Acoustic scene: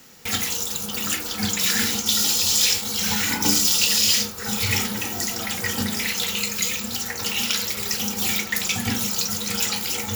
restroom